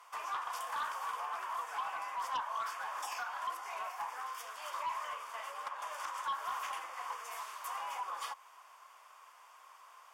indigenous village medium crowd busy activity gathered under big hut for meeting and preparing food +cleaning and scaling fish on table left spanish voices Colombia 2016